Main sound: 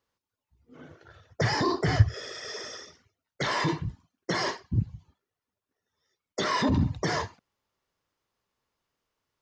cough